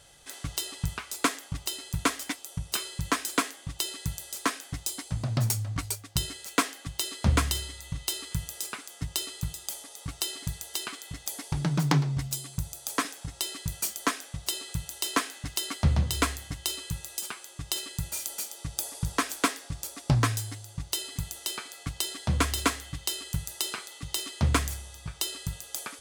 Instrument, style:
drum kit, latin